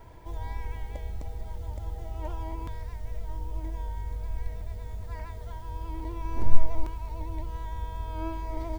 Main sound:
mosquito